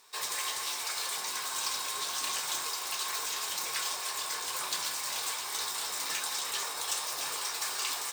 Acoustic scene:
restroom